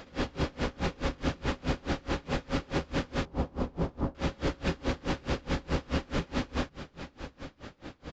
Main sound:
slide rail